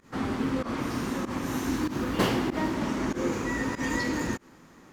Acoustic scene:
subway station